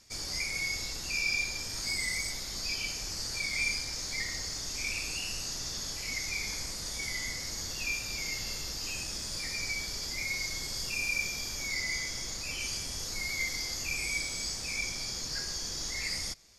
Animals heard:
Hauxwell's Thrush, unidentified bird